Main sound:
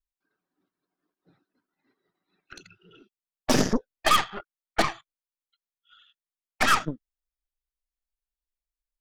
cough